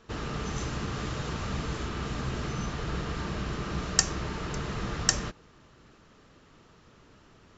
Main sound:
valve